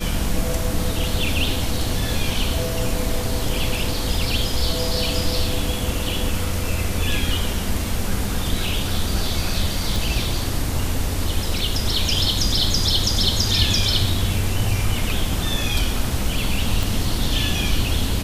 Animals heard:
Blue Jay, Ovenbird, Red-eyed Vireo